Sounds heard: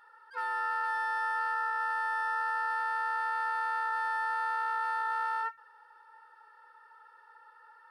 wind instrument and woodwind instrument, musical instrument, music